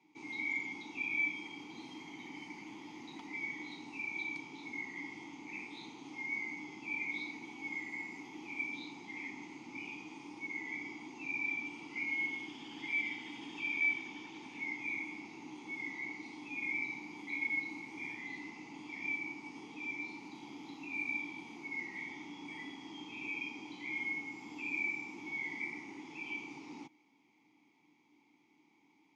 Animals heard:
Amazonian Grosbeak, Amazonian Motmot, Black-faced Antthrush, Cinnamon-throated Woodcreeper, Hauxwell's Thrush